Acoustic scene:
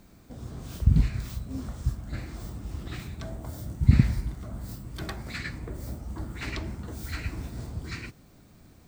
park